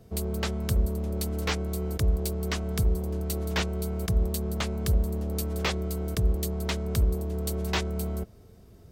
time break no high note
Same sounds as time break but without the higher note towards the end
115-bpm, Beats, Drum, Drum-break, electronic, loop